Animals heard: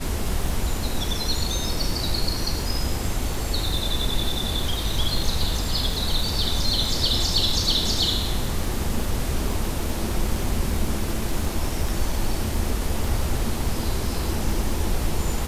Black-throated Blue Warbler, Brown Creeper, Ovenbird, Winter Wren